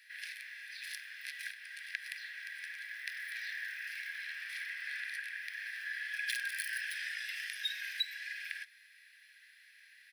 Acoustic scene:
residential area